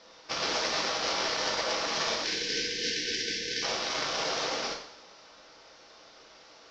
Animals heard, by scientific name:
Platycleis albopunctata